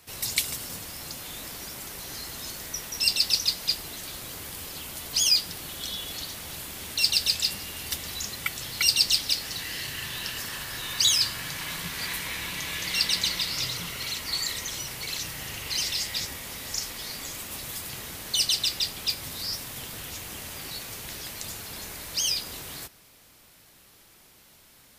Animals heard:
Speckled Mousebird